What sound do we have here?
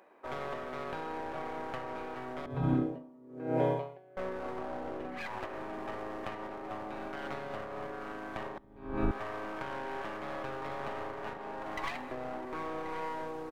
GaragePhaseShifter Guitar1
My fender telecaster going through a home-made 8-stage phase shifter. Very messy circuit, but i like the dirty noisy sound.
analog, dirty, phaser